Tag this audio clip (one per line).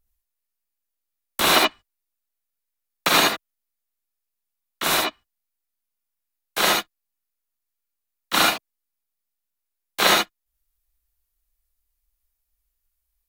channel
static
change
tv
blips